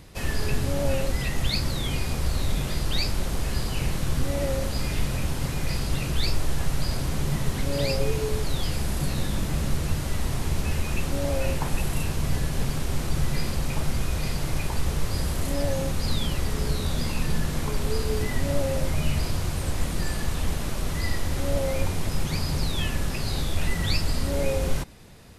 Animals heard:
Azara's Spinetail, unidentified bird